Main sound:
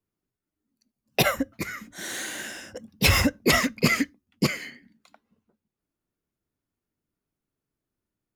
cough